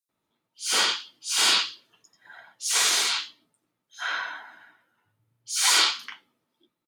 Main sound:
sniff